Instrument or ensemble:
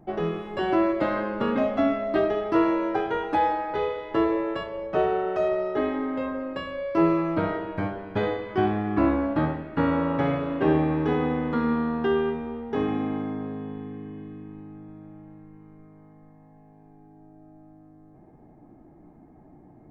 solo piano